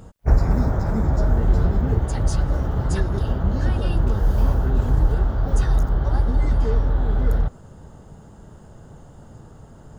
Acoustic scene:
car